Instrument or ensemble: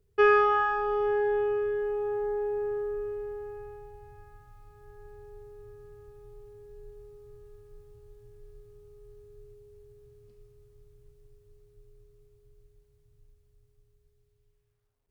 grand piano